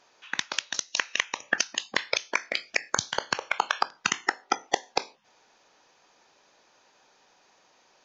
golf clap
Me and some friends clapped into a microphone. This kind of sound is when you don't exactly want a standing ovation but you still need a clap. A bit like at a school assembly where they don't really do much but everyone still has to clap, or if they are the kinds of people who don't really go crazy over anything.
echo, applause, hand